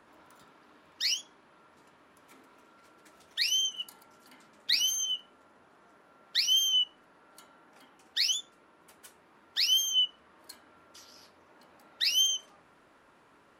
FX - pajaro domestico